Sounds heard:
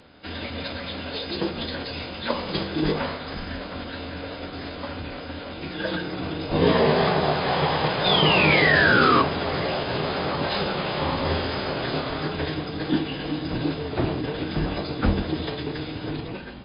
running water, toilet flushing